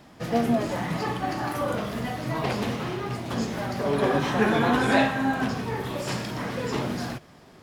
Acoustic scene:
crowded indoor